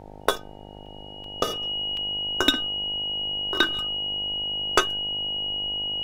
ceramic clay pot lid hits
ceramic, lid, pot, hits, clay